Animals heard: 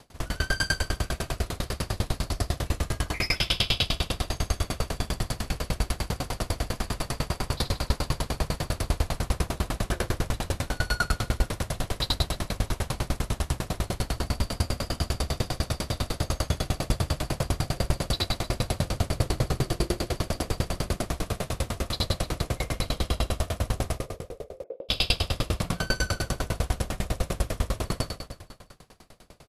Red-winged Blackbird, Wood Duck